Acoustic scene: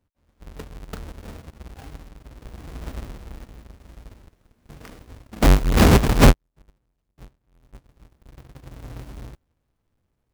elevator